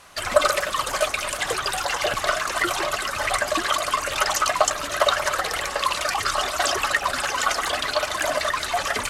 Puro lorisee ja solisee jäällä / Brook trickling in a frozen bed
Pieni puro, vesi lorisee ja solisee jäätyneessä uomassa, virtaa jään alle. Kultalan puro, jää. Sopii keväiseksi ääneksi.
Paikka/Place: Suomi / Finland / Inari
Aika/Date: 23.10.1976
Field-Recording, Finland, Ice, Luonto, Nature, Suomi, Tehosteet, Vesi, Water, Yle, Yleisradio